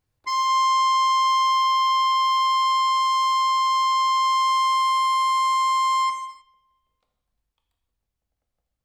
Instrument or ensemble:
accordion